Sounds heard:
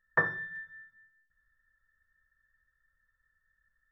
piano, keyboard (musical), musical instrument, music